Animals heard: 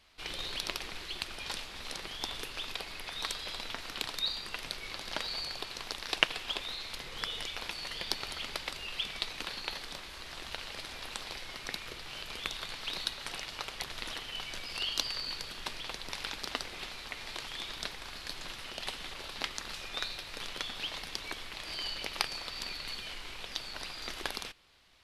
Apapane, Iiwi